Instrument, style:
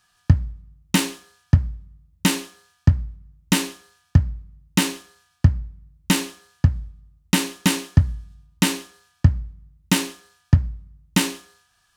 drum kit, rock